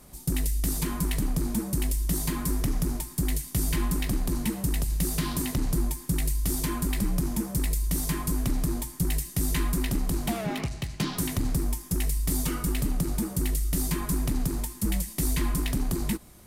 Club Handover
The handover happens in an old warehouse in Vienna.
Operation "Pod zemí" was a success;
none of the partygoers saw the package.
This track uses the following vocal samples:
Although, I'm always interested in hearing new projects using this sample!
bass, beat, club, dance, drum, drum-n-bass, electro, fragment, handover, heavy, industrial, loop, music, techno, underground, warehouse